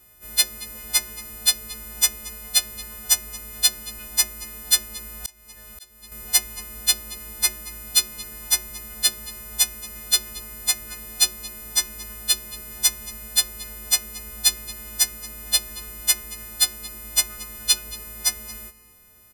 Seinäkello, tikitys, käynti / Clock on the wall ticking steadily (Schmeckenbecher)
Kello käy tasaisesti. (Schmeckenbecher)
Paikka/Place: Suomi / Finland / Nummela
Aika/Date: 23.05.1992